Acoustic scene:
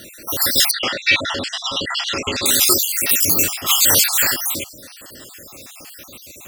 restroom